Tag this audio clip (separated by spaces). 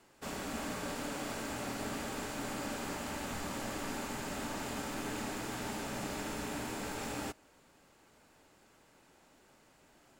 toilet flushing trident caroma